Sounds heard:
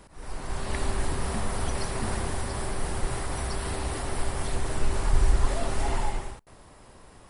bird, wild animals, animal